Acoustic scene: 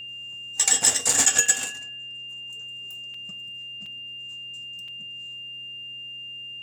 kitchen